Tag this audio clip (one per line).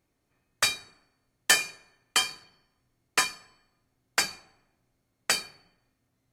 pipe
bang